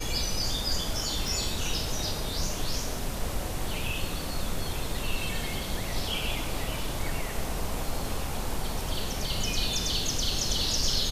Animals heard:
Common Yellowthroat, Field Sparrow, Indigo Bunting, Ovenbird, Red-eyed Vireo, Rose-breasted Grosbeak, Wood Thrush